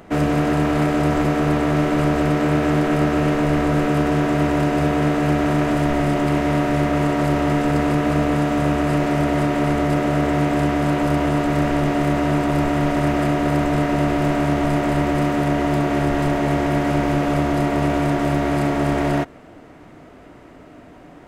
Speedboat Outboard Motors, Tidore, Indonesia
Twin Yamaha outboard motors roar on the public speedboat from Pulau Tidore to Ternate, Spice Islands, Indonesia
diesel, harbor, shaft, tropical, engine, boat, Asia, transportation, rpm, propeller, Ternate, speedboat, ferry, ocean, ship, Yamaha, carrier, vessel, twin, port, field-recording, speed, Tidore, outboard